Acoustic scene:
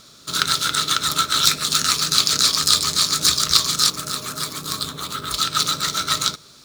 restroom